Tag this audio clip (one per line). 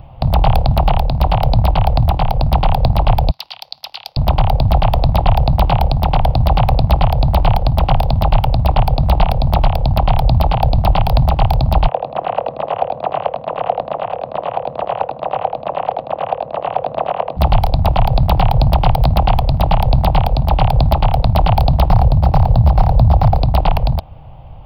techno
loop